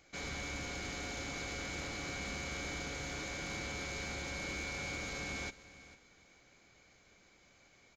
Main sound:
pump